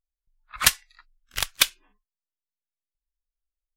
Gun reload
A sound from a softgun